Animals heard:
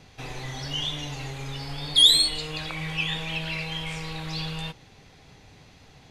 Hawaii Creeper, Iiwi, Red-billed Leiothrix